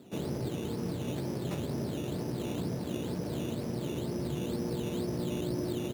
Lentokone, suihkukone, lentoa / Jet aircraft, aeroplane, flight in the cabin, hum of air conditioning and motors, from 3'34" on faint announcements (male, English), interior
Lento, lentoa matkustamossa, ilmastoinnin ja koneen huminaa, 3'34" alkaen vaimeita kuulutuksia (mies, englanti). Sisä.
Paikka/Place: Filippiinit - Hongkong / Philippines - Hong-Kong
Aika/Date: 1985